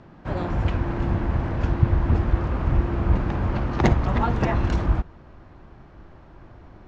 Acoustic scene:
residential area